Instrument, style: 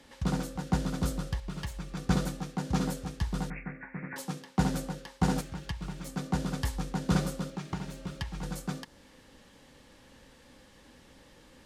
drum kit, latin